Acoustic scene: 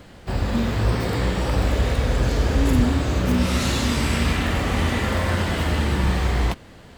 street